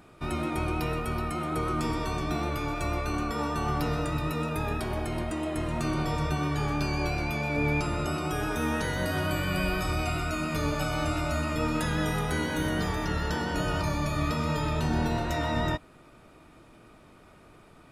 short loops 20 02 2015 2
made in ableton live 9 lite
- vst plugins : Alchemy
- midi instrument ; novation launchkey 49 midi keyboard
you may also alter/reverse/adjust whatever in any editor
please leave the tag intact
gameloop game music loop games dark sound melody tune church
church, dark, game, gameloop, games, loop, melody, music, sound, tune